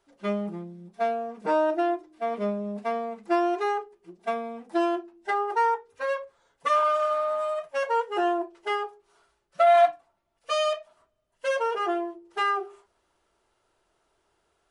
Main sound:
saxophone